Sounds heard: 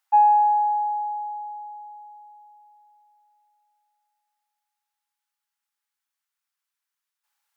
mallet percussion, percussion, musical instrument, music